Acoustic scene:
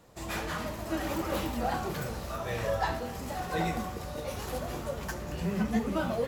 cafe